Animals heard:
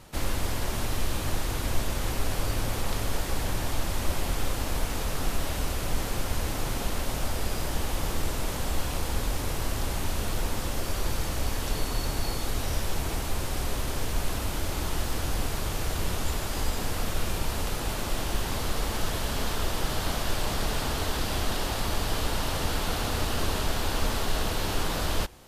Black-throated Green Warbler